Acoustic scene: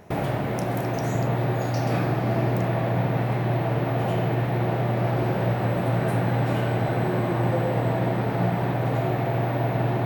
elevator